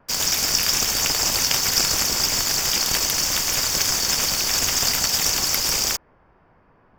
Stream in a dirt road
Another small stream at night in the interior of Minas Gerais, Brazil.
ambient, bird, birds, brazil, cachoeiras, countryside, field-recording, forest, minas-gerais, morning, nature, rain, rio-acima, river, waterfall